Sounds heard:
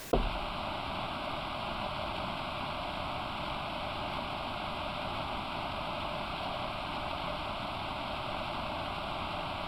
knock, door, domestic sounds and home sounds